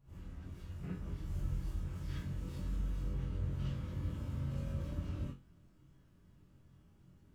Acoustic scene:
bus